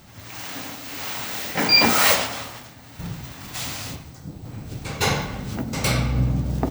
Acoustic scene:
elevator